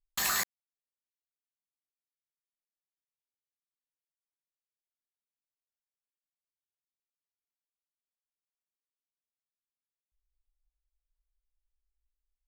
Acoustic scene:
restroom